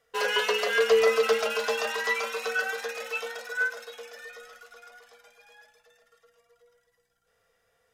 All Wound Up
Wound-up
Recorded on a MIDI guitar setup.
Watch, Clock, Tension, Wound-up